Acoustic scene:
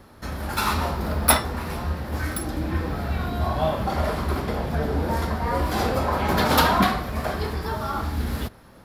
restaurant